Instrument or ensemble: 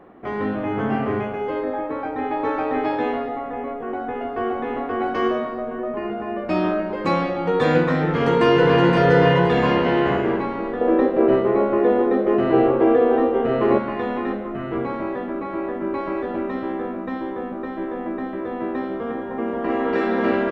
solo piano